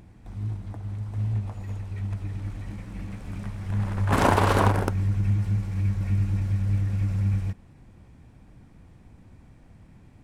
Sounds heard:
truck, motor vehicle (road), vehicle